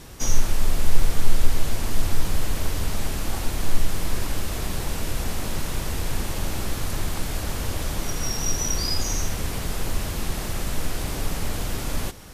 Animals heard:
Black-throated Green Warbler